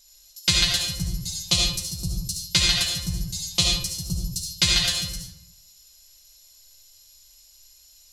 swinging drum loop made with Apple's flanger, matrix reverb and dynamics processors. made with Linplug RMIV in Logic 2003. Used by ADF on 'Hope' from the Tank Album. 2005